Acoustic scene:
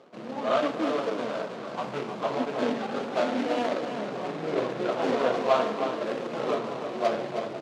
crowded indoor